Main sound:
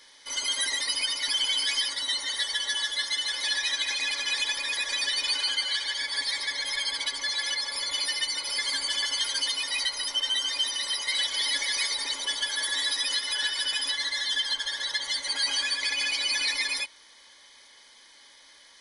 violin